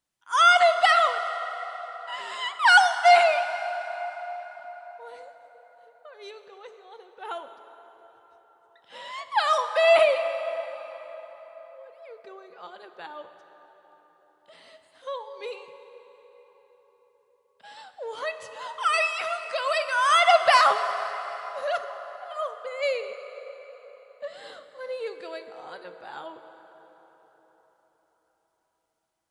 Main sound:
crying